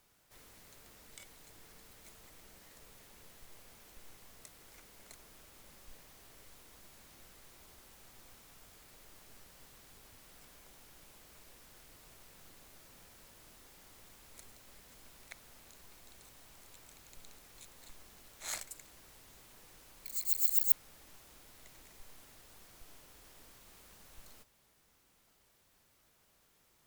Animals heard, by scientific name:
Parnassiana chelmos